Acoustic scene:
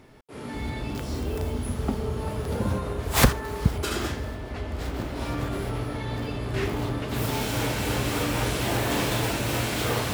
restaurant